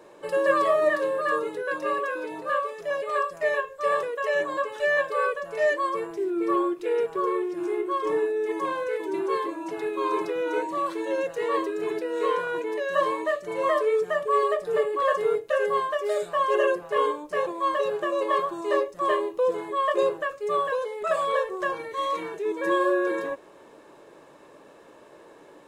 Choral Dissonance
These are recordings of a small female choir group I recorded for a college film back in 2012. I uploaded the cleanest takes I got, room noise is there but isn't terrible.
Vocal, Chorus, Singing, dissonance, silly